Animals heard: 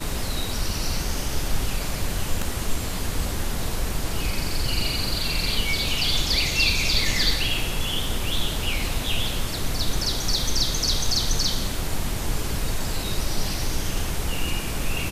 American Robin, Black-throated Blue Warbler, Ovenbird, Pine Warbler, Rose-breasted Grosbeak, Scarlet Tanager